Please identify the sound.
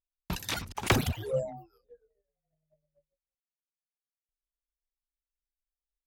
SciFi Gun - Plasma Hyper Lance 1
Hyper Lance 1
custom NI Razor patch